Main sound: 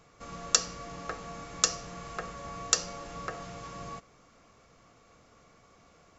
valve